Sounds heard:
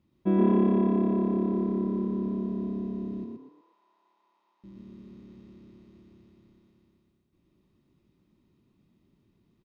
electric guitar, strum, guitar, plucked string instrument, musical instrument, music